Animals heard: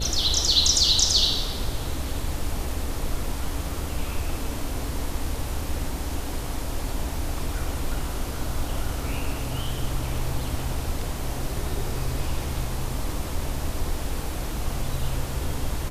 American Crow, Ovenbird, Red-eyed Vireo, Scarlet Tanager